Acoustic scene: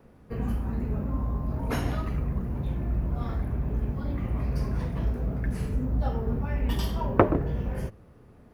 restaurant